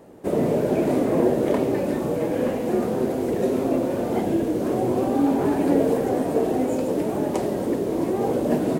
people in a church
This audio was recorded in a church of Texas, before a wedding started. The people might talk in english and spanish at times. Recorded with a ZOOMH4N.
church, people